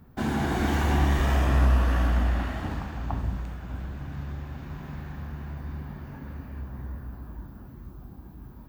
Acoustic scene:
residential area